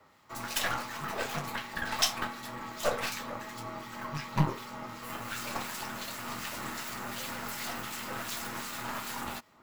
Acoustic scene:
restroom